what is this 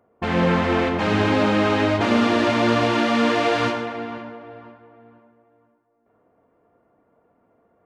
Jingle Win 01
An synthesized winning sound to be used in sci-fi games. Useful for when finishing levels, big power ups and completing achievements.
achivement, celebrate, complete, futuristic, game, gamedev, gamedeveloping, games, gaming, high-tech, indiedev, indiegamedev, jingle, science-fiction, sci-fi, sfx, video-game, videogames, win